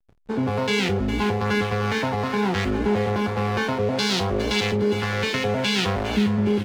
Psychedelic riff made by myself with FL studio 12 as the DAW and Hive as the vsti. Bionic Delay.
Comments is greatly appreciated!